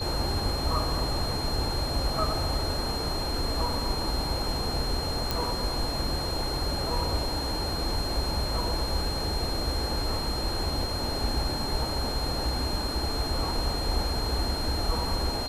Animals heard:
Canada Goose